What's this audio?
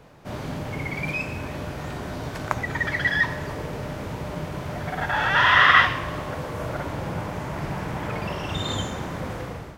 Recording of a Black Spider Monkey chattering and screaming. Recorded with a Zoom H2.